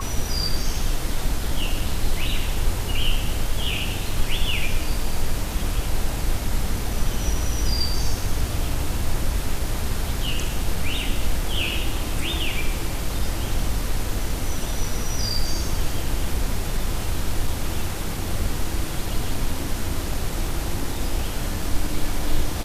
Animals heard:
Black-throated Green Warbler, Scarlet Tanager